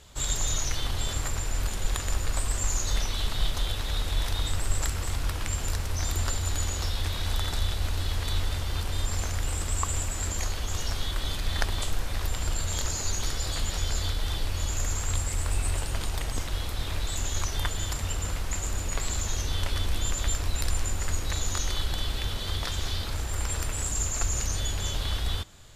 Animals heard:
Black-capped Chickadee, Common Yellowthroat